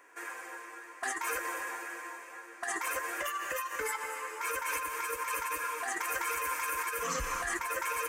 I Have my space hat on.i hope u have yours on too.Also it was recorded at 150Bpm.
space, voice